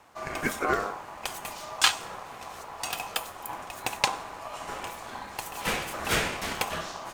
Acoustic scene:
restaurant